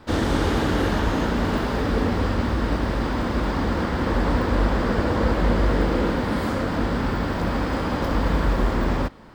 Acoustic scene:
residential area